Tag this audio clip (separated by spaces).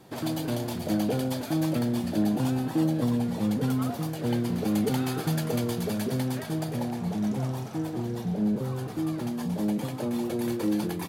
Marrakech el street north Jamaa africa